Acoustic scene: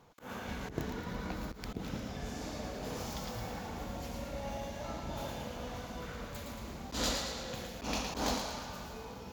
crowded indoor